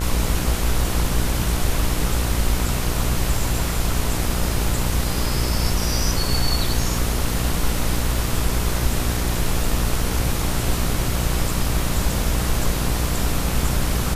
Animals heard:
Black-throated Green Warbler